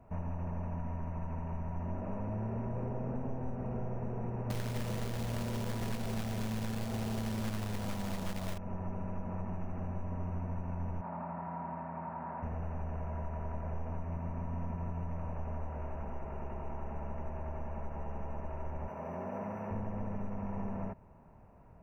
This is frim the machine room for a water jet system with many nozzles. A computer dirigates the dancing water cascades, which vary from 1 meter high to more than 15 meters. A ver complicated servo system decides when a nozzle operates: direction, time, pressure, nozzle number are components. The spinning sound you hear is from one of many water jet pumps, which idle most of the time, while they suddenly must work at maximum speed. The water jet playing use idling pumping so that pressure can rise momentarily. This is a pygmee water jet player compaared to those in Las Vegas, but the principles are the same.